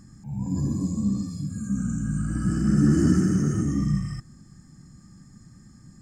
Monster Growl
I recorded me growling and edited the background noises. I added a reverb for that movie feel.
growling, growl, scary, creature, beast, low, monster, horror, roar, monsters